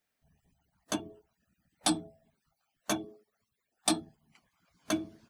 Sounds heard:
clock, mechanisms